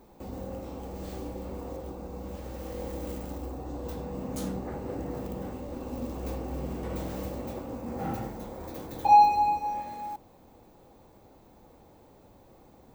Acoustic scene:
elevator